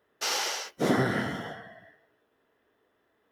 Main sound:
sigh